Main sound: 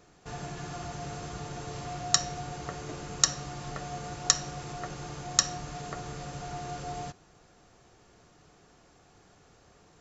valve